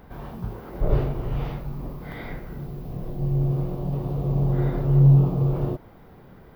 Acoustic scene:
elevator